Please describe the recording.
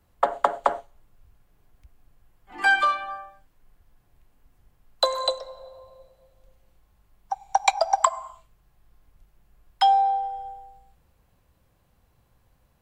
Different text / alert noises on phone.